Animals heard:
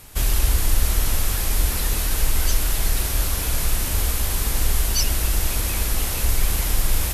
House Finch, Red-billed Leiothrix